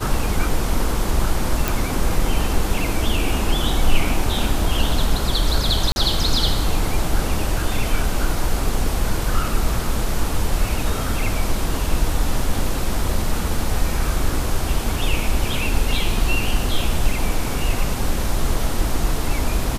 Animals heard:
American Robin, Ovenbird, Scarlet Tanager, Wood Thrush